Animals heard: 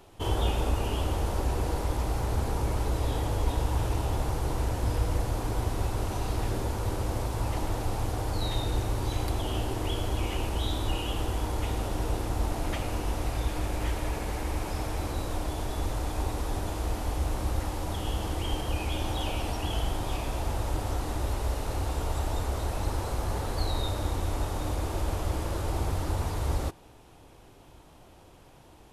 Common Grackle, Red-winged Blackbird, Scarlet Tanager